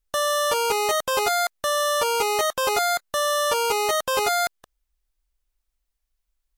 made with LMMS. plugin used: FreeBoy.